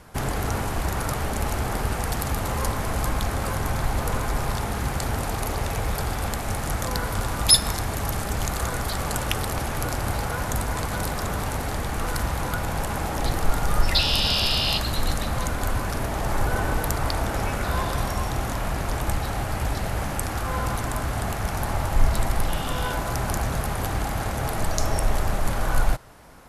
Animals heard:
Canada Goose, Hairy Woodpecker, Red-winged Blackbird